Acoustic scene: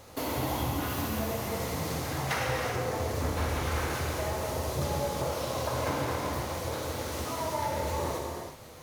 restroom